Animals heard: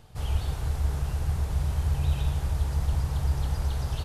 Ovenbird, Red-eyed Vireo